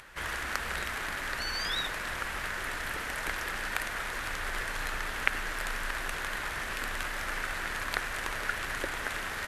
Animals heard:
Hawaii Amakihi